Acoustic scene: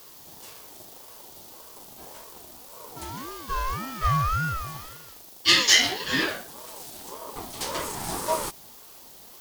elevator